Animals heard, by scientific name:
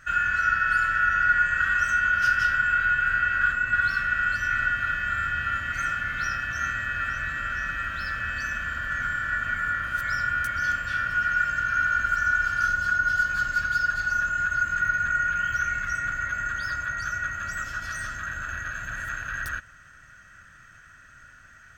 Quesada gigas